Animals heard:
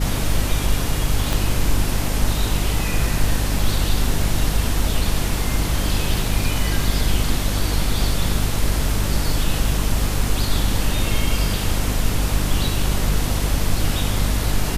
Ovenbird, Red-eyed Vireo, Wood Thrush